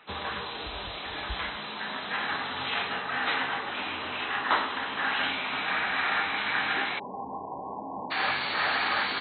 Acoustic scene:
restroom